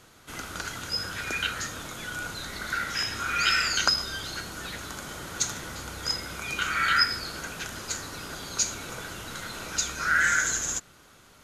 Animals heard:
Apapane, Hawaii Amakihi, Omao, Red-billed Leiothrix